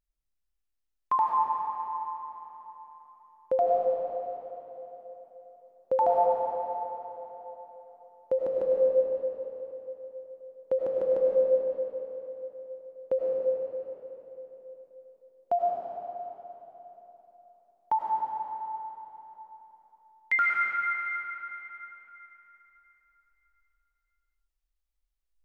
Lots of blips and bloops for sci-fi themed stuff.
blips, bloops, sci-fi, space